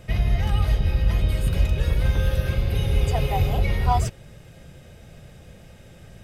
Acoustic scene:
car